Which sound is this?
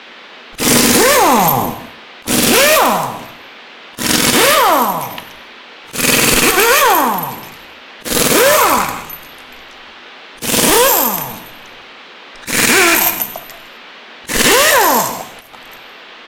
Air PowerTool
Some air gun samples I've recorded in a body shop.
Recorded with a sennheiser me66 to a sounddevices 722